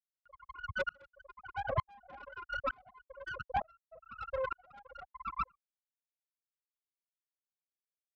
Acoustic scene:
restroom